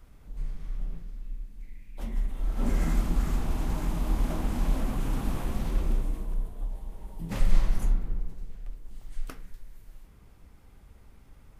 Recorded at Staatstheater Kassel (Germany) with Edirol digital recorder.